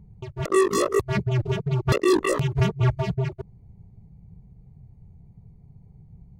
marion herrbach05
description de base: son généré sur Audacity. Onde carré. Phaser. Wahwah. changement de tempo, vitesse...
typologie: itération variée
morphologie:
-masse: son cannelé
-timbre harmonique: acide pour les aigus et brillant par la tension
-grain: basse effet rugueux, en alternace avec son haut plus lissé
- allure: chevrotement régulier, vibrato des basses
-dynamique: attaque douce mais variation abrupte
- profil mélodique: variation scalaire, effet de montagne russe, effet coupant
-profil de masse: filtrage différent selon les passages